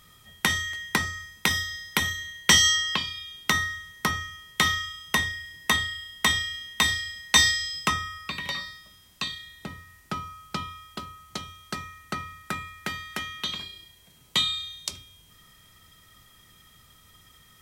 Paja, seppä työssä, takomista, karkaisu, palkeet / A smithy, blacksmith working, forging, bellows, hardening
Seppä takoo pajassa, välillä palkeet ja karkaisu.
Paikka/Place: Suomi / Finland / Somero, Sepänmäki
Aika/Date: 20.09.1988
Field-Recording, Finland, Finnish-Broadcasting-Company, Metal, Metalli, Soundfx, Suomi, Tehosteet, Yle, Yleisradio